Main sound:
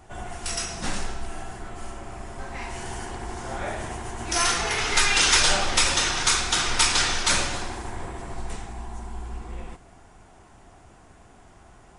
speech